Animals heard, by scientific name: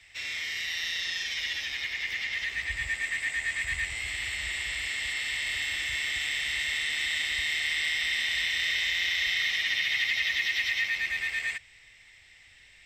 Anapsaltoda pulchra